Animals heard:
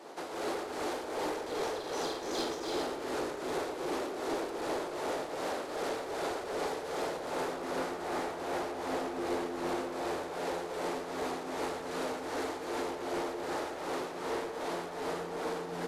Ovenbird